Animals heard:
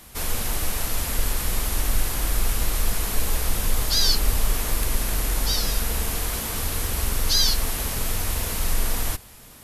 Hawaii Amakihi